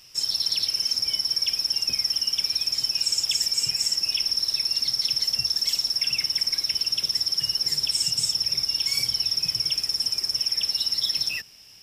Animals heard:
Rattling Cisticola